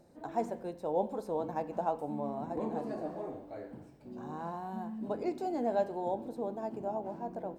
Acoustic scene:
cafe